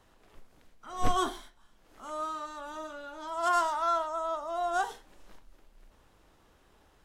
Content warning
Starts with sound of tossing and rolling in bed. Later adds moaning and screaming of a young woman. Recorded for my horror podcast. Mic - Rode NT1-A
bed, blanket, female, human, ill, moans, pain, rolling, scream, sheets, sick, tossing, voice, woman